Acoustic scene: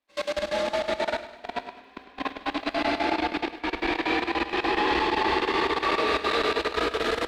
subway station